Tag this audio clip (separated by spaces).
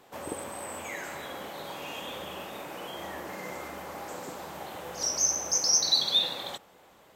birds canyon field rjecina